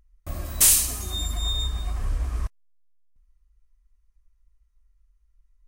Bus Blocks
Recorded with a Tascam Dr100mkii.
drum-kits, percussive, sample-pack